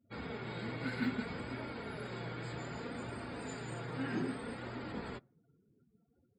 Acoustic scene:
subway